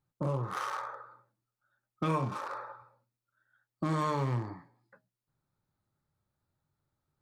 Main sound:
sigh